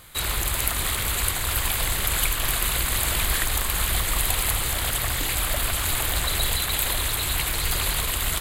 Regents Park - Water falls into stream
ambiance, ambience, ambient, atmosphere, background-sound, city, field-recording, general-noise, london, soundscape